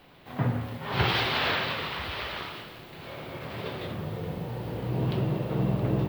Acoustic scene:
elevator